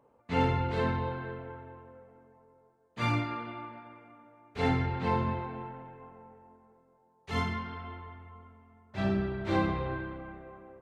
My Song 7
Ya just gotta love Apples GarageBand, where else can you have a whole strings section right at your finger tips...
cimematic, cinema, dramatic, Law-n-Orderish, Symphony